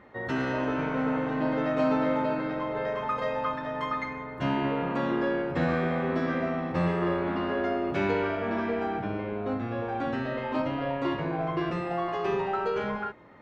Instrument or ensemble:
solo piano